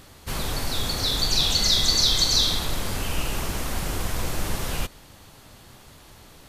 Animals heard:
Hermit Thrush, Ovenbird, Red-eyed Vireo